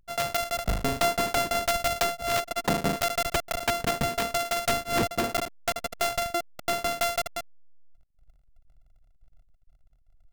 Glitch rythme 01
rythme, rhythm